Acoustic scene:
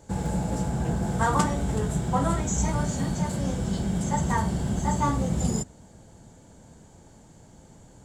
subway